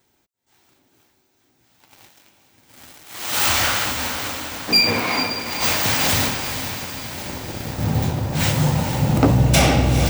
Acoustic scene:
elevator